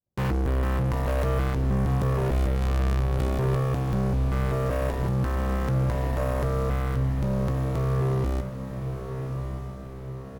EVOLUTION EVS-1 PATCH 082
Preset sound from the Evolution EVS-1 synthesizer, a peculiar and rather unique instrument which employed both FM and subtractive synthesis. This sample and hold sound is a multisample at different octaves.
evolution, evs-1, patch, preset, random, sample-and-hold, synth, synthesizer